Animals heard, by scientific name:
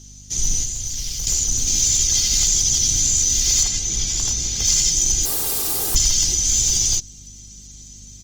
Pterophylla camellifolia